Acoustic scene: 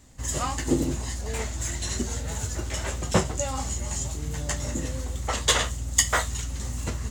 restaurant